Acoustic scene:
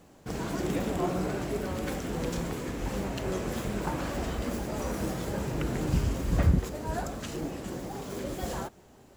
crowded indoor